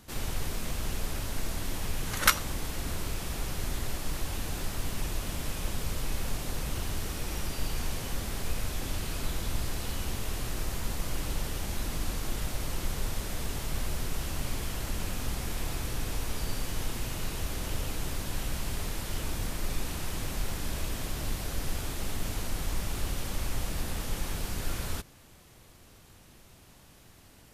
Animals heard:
Black-throated Green Warbler